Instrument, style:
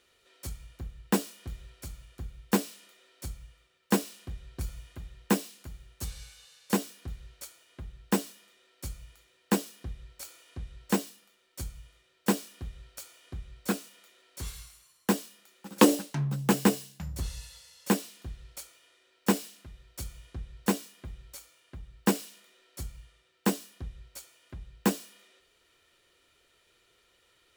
drum kit, rock